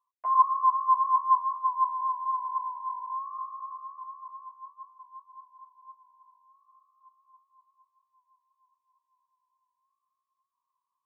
FS 01 Bram Meindersma | Bleep
Electric piano tone with FX
bleep, blip, chorus, radar, rhodes, sounddesign, spherical, submarine, sweet, tremolo